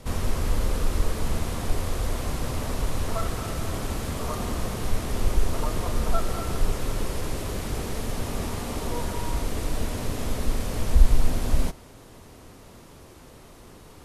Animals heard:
Canada Goose